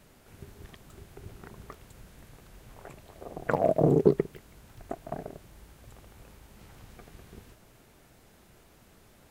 Stomach gurgling
Mid/side recording of my stomach after having a fizzy drink. I laid down and placed the Zoom H2n directly on my stomach. All kinds of stomach ejactulations can be heard in addition to my heartbeat.
Left channel is mid, right is side.
To do this manually you should separate the channels to two mono tracks, duplicate the side track and invert the duplicate. Pan the side tracks hard left and right, and mix with the mono mid channel.
Or use a plugin to do it for you :D
RUMBLE, HEARTBEAT, DIGESTING, DIGESTION, SQUELCH, BIOLOGICAL, CIRCULATION, STOMACH, BELLY, HEART, ORGANIC, BODY, HUMAN, GURGLE